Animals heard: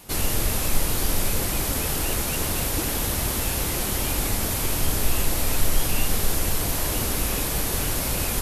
Red-billed Leiothrix